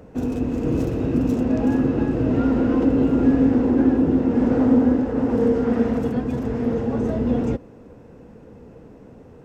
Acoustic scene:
subway